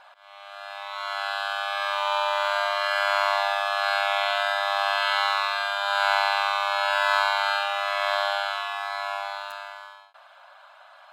jsyd materialize
Synthesized version of a materialize sound effect used in the 1960s star trek show. I analyzed a recording of the original sound and then synthesized a facsimile using my own JSyd software.
materialize, trek, jsyd, startrek, syd